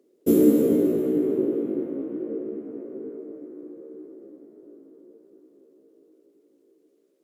percursive, layered, cinematic, processed, granular, pvoc, time-streching, ableton live, maxmsp